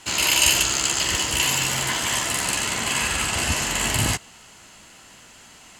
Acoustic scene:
street